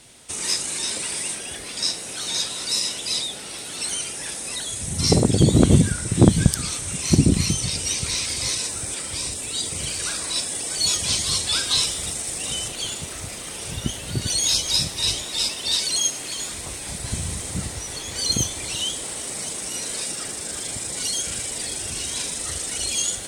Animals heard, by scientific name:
Palapsalta circumdata